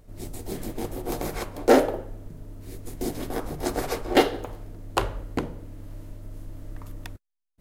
cutting fruit
Cutting a lemon to a pieces.
cutting, bar, pieces